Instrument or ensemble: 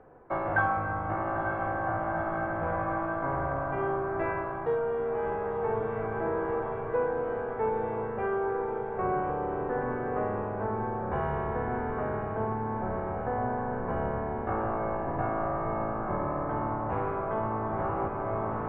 solo piano